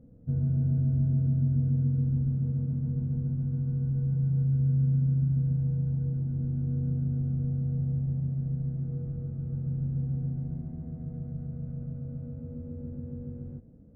rev spaceship drone full wet resample 3 - deep
A deeper, more background version (lowered by convolving through a drum n bass kick drop fx from a song I did) - recording of a saucepan lid span on a ceramic tiled floor, reversed and timestretched then convolved with reverb.
All four samples designed to be layered together/looped/eq'd as needed.
background, space, fx, timestretched, drone, metallic, spaceship, grating, processed, reverb